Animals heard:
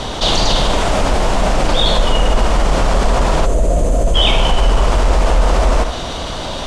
Blue-headed Vireo, Hermit Thrush, Ovenbird